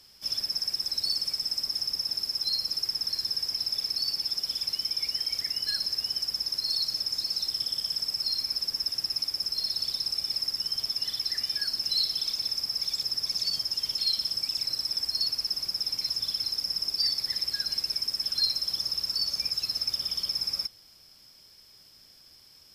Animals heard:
Thrush Nightingale